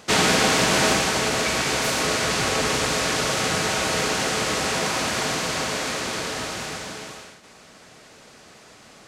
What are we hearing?
steel factory002
Unprocessed stereo recording in a steel factory.
industrial, noise